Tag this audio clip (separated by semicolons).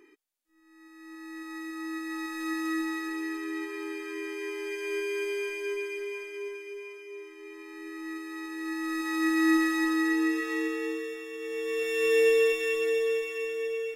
ambience; ambient; atmosphere; background; background-sound; cinematic; dark; deep; drama; dramatic; drone; film; hollywood; horror; mood; movie; music; pad; scary; sci-fi; sfx; soundeffect; soundscape; space; spooky; suspense; thiller; thrill; trailer